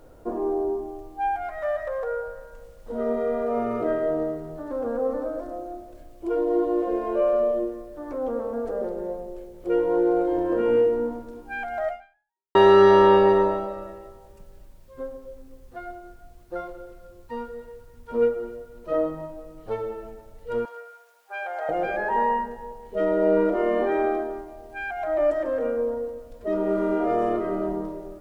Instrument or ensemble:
wind octet